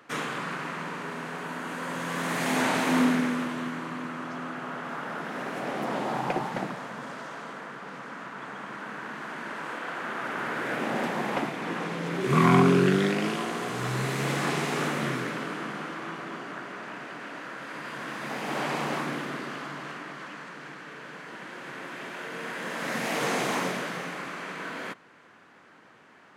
VHC S Traffic Canyon Morning 001
I stopped and recorded Los Angeles canyon traffic on my way to work. Nice selection of engines, cars, etc. Was on a hill, so engines pull harder going one way than the other.
Recorded with: Sound Devices 702t, Beyer Dynamic MC930 mics
city, drive, driving, morning